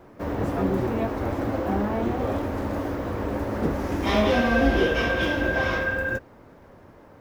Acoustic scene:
subway